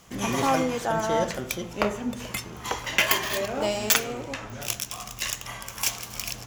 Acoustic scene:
restaurant